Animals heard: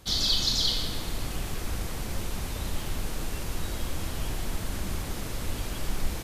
Ovenbird